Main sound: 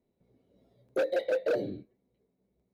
throat clearing